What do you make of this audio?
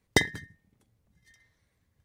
concrete block 3
Concrete blocks knocked together.
Recorded with AKG condenser microphone to M-Audio Delta AP soundcard
concrete-block, effect, hit, stone, strike